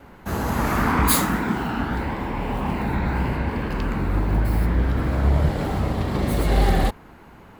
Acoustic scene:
street